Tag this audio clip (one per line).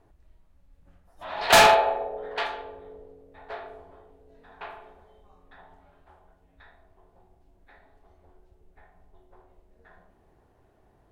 Copper
cylinder
Imperial
sound
The